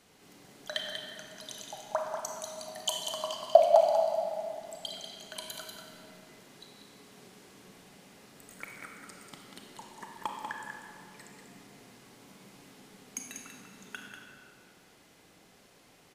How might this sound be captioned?
Four takes at the beginning of the plopping of a small bottle with a cork lid being opened, then shaking the bottle slightly to hear the liquid inside.